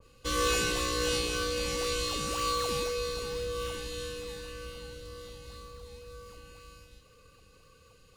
Recording of a single plucked string of the tamboura (indian instrument)
plucked, string, long, indian, tamboura, high-quality